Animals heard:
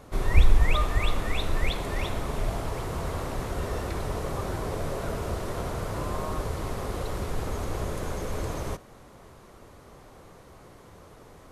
Canada Goose, Northern Cardinal